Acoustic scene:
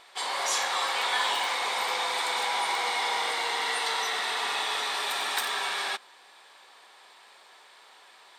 subway